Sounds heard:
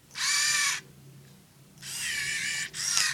camera, mechanisms